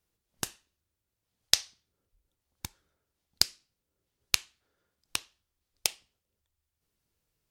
Open-handed slap onto face. Multiple versions.